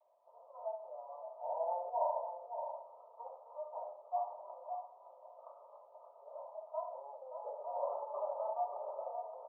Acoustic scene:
crowded indoor